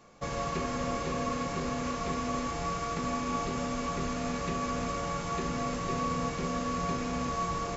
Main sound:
slide rail